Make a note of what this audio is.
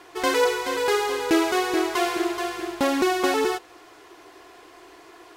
melody synth techno electronic pattern
melody, pattern, electronic, synth, techno